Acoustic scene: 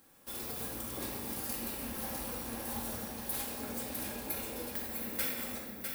cafe